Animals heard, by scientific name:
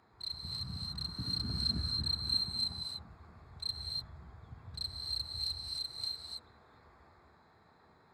Gryllus campestris